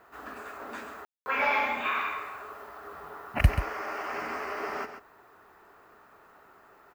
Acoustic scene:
elevator